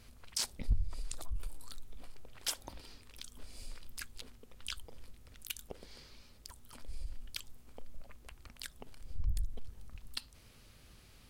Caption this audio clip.
gross chewing salivating